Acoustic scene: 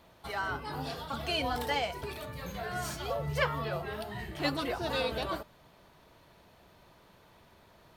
crowded indoor